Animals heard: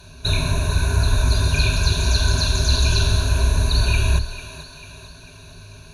American Crow, Ovenbird, Red-eyed Vireo